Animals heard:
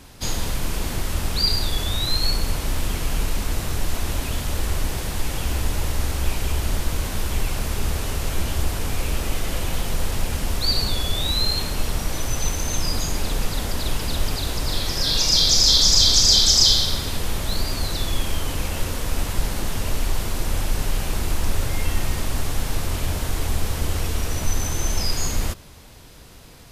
Black-throated Green Warbler, Eastern Wood pewee, Ovenbird, Red-eyed Vireo, Wood Thrush